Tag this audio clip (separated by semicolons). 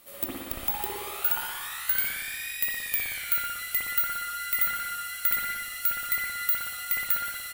alesis; micron; synthesizer; blips